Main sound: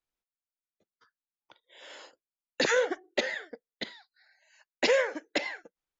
cough